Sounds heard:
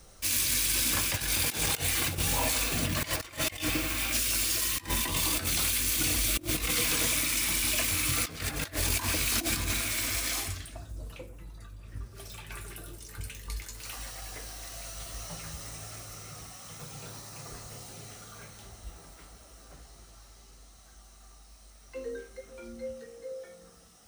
cutlery dishes, phone ringing, running water